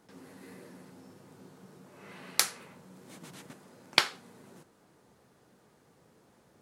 Click Close And Open
This is a sound track of a toothpaste lid clicking open and close, this is multi use despite this
click, close, lid